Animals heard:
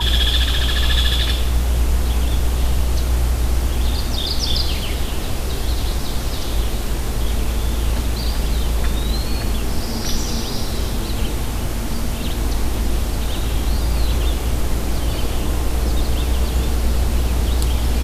Chestnut-sided Warbler, Eastern Wood pewee, Hairy Woodpecker, Mourning Warbler, Ovenbird, Red-eyed Vireo